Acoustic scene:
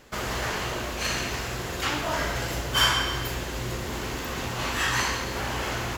restaurant